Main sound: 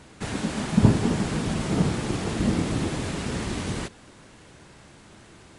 thunder